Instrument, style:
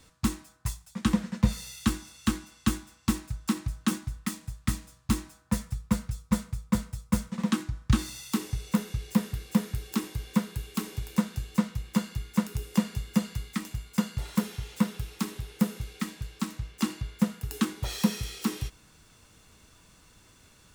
drum kit, soul